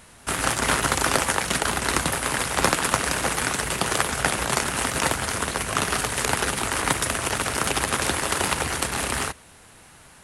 Gentle rain sound
raindrops, rain-on-umbrella, sound-of-rain, drip, drops, water, rain, shower, raining, weather, gentle-rain-sound, dripping